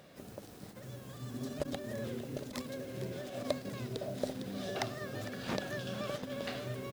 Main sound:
mosquito